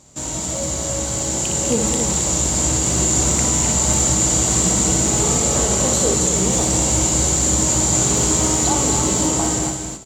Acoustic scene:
cafe